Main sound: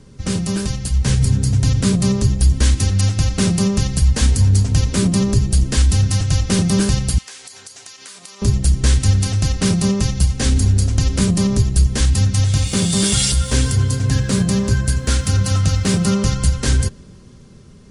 drums